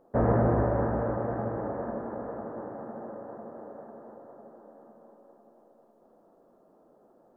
A strange fx 02
A strange fx, almost like a robot or a machine.
Echo, Robot, Strange, Fx, Machine, Effect